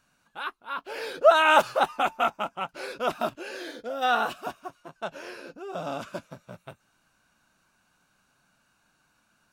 smích muž zvláštní3
laughter, male, man, fun